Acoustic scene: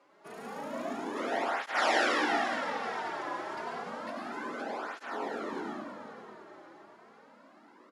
residential area